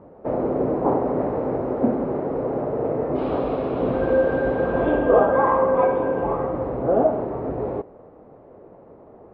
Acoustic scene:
subway station